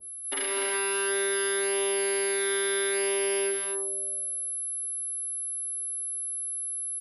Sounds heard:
bowed string instrument, musical instrument, music